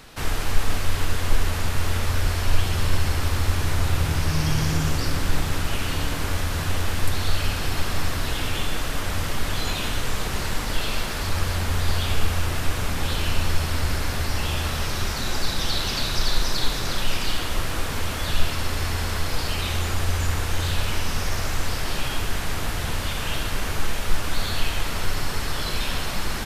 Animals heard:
Blackburnian Warbler, Northern Parula, Ovenbird, Pine Warbler, Red-eyed Vireo